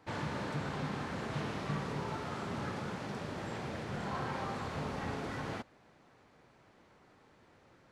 February 14, 2010 Chinese New Years Day in San Francisco. The year of the Tiger! (SF Ca. USA.)
field-recording, fire-crackers, purist, chinese, new-year